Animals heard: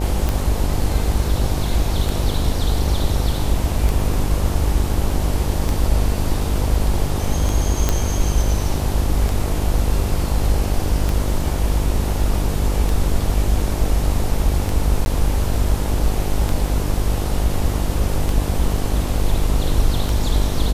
Downy Woodpecker, Ovenbird